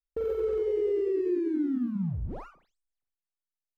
Attack Zound-12
Similar to "Attack Zound-02" but with a long decay and a strange sound effect at the end of the decay. This sound was created using the Waldorf Attack VSTi within Cubase SX.
electronic, soundeffect